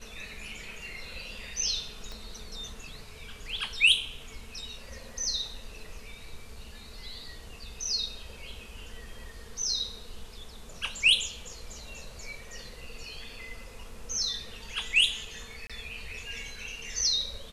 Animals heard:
Apapane, Red-billed Leiothrix, Warbling White-eye